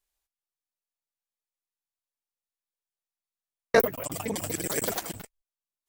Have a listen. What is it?
Actual Pro Tools recording of cueing a Digibeta machine